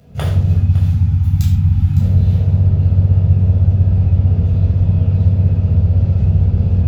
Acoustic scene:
car